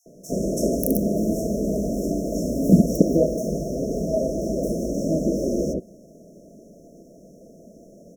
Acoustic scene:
subway station